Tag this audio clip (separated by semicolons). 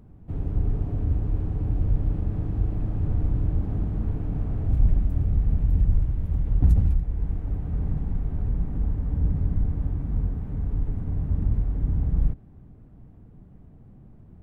car; driving; field-recording; interior; Nissan; road; Rogue